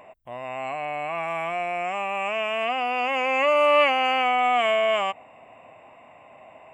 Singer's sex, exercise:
male, scales